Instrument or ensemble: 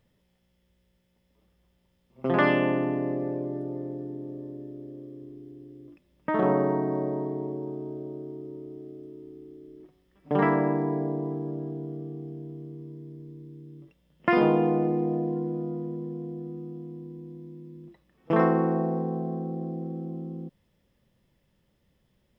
electric guitar